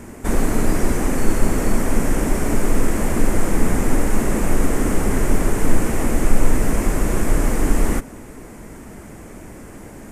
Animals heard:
Black-throated Green Warbler, Winter Wren